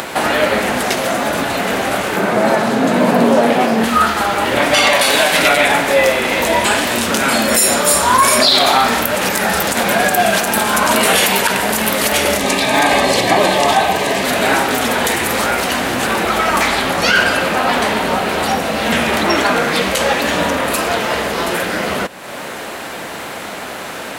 0222 Bar terrace 2
People in the terrace of a bar talking in Spanish. Birds. People walking.
20120324